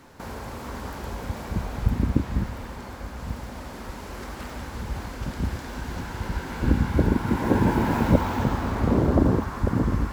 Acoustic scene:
street